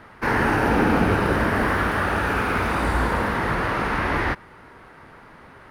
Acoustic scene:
street